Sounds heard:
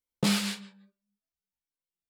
snare drum, drum, percussion, musical instrument, music